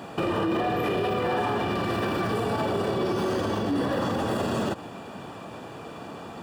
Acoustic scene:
subway station